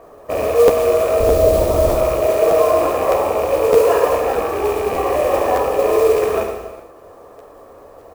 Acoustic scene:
subway station